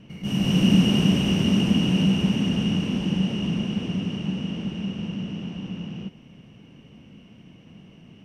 SteamPipe 4 Ambient Landscape C5
This sample is part of the "SteamPipe Multisample 4 Ambient Landscape"
sample pack. It is a multisample to import into your favourite samples.
An ambient pad sound, suitable for ambient soundsculptures. In the
sample pack there are 16 samples evenly spread across 5 octaves (C1
till C6). The note in the sample name (C, E or G#) does not indicate
the pitch of the sound but the key on my keyboard. The sound was
created with the SteamPipe V3 ensemble from the user library of Reaktor. After that normalising and fades were applied within Cubase SX & Wavelab.
reaktor, ambient, atmosphere, pad, multisample